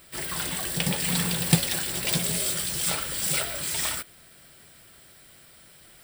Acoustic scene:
kitchen